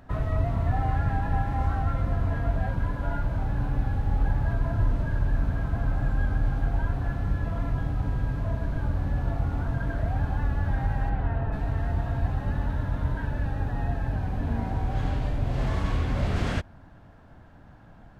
istanbul adhan
On the roof of a hotel in the Sultanahmet section of Istanbul, less than a kilometer from the Blue Mosque, the sound of the evening prayers echo from tinny loudspeakers throughout the city. The Blue Mosque is the loudest of the adhans, but you can hear others in the distance as well. Recorded on 26 June 2012 at 10.40pm in Istanbul, Turkey using a Zoom H4. High-pass filter.
Istanbul, mosque, city, ambience, adhan, azan, call, prayer, environment, Blue, muezzin, Muslim, Islam, Turkey